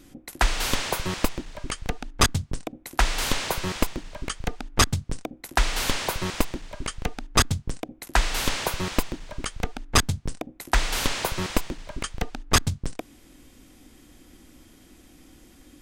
dead funk
beat, harsh